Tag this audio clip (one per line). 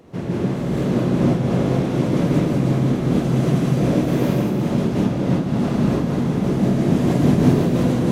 iron
bridge
machinery
vibrations
railway
electric-train
railroad
momentum
pass
weight
riding
freight
diesel
rail
wheels
metal
locomotive
passing
rail-way
speed
engine
fast
vehicle
overpass
rail-road
heavy
clatter
train